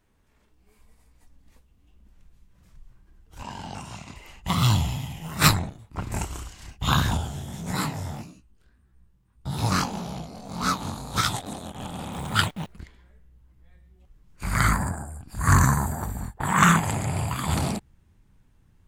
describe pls
Various snarls, screeches howls, growls, ect.
animal, beast, creature, creepy, growl, horror, monster, roar, scary, snarl, terror